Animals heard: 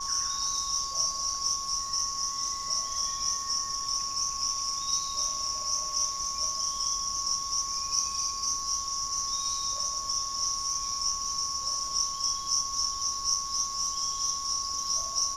Black-faced Antthrush, Piratic Flycatcher, Pygmy Antwren, Spot-winged Antshrike, Thrush-like Wren, unidentified bird